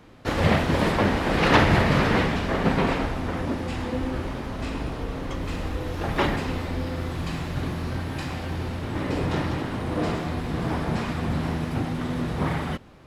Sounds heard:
hammer, tools